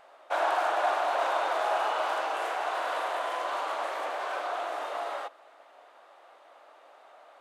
Crowd Cheering - Soft Cheering 1
A sound of a cheering crowd, recorded with a Zoom H5.
cheering, entertainment, games, stadium, hall, loud, people, cheer, event, audience, crowd, sports, concert, big